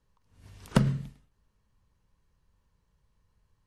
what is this
Closing a 64 years old book, hard covered and filled with a very thin kind of paper.
loop, paper, noise, percussive, household, book, lofi